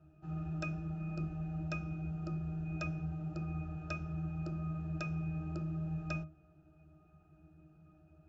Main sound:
valve